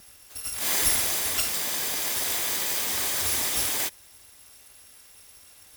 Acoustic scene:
restroom